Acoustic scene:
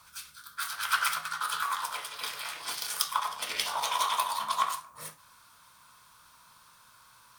restroom